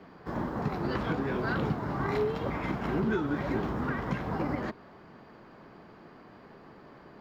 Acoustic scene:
residential area